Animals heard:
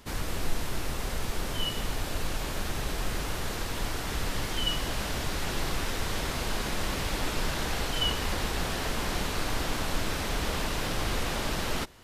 Hermit Thrush